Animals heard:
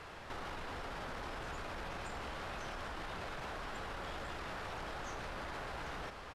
Rufous-capped Warbler